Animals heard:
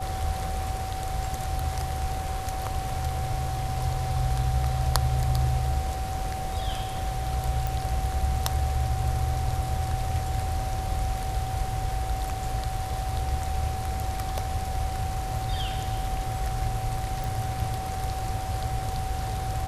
Northern Flicker